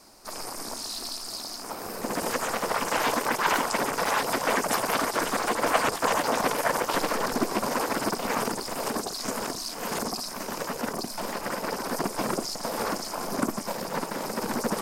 Cappuccino machine frothing (steaming) milk. Some gurgles and bubbles, lots of steam sound. Recorded with Alesis ProTrack / iPod Touch using built in stereo mics.